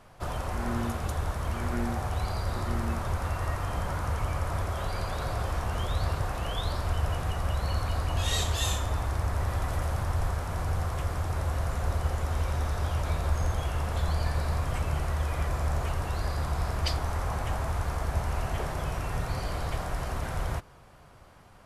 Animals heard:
Blue Jay, Eastern Phoebe, Northern Cardinal, Red-winged Blackbird, Song Sparrow